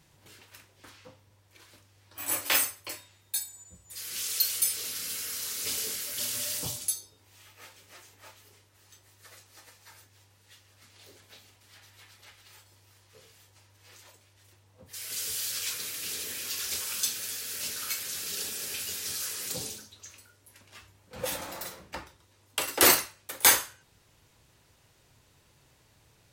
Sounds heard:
cutlery dishes, footsteps, running water, wardrobe drawer open close